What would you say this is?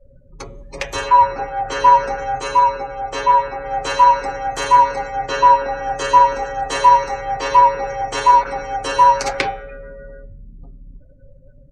Käkikello lyö 12 nopeasti. Sekä kukkumiset että kellonlyönnit samanaikaisesti.
Paikka/Place: Suomi / Finland
Aika/Date: 1957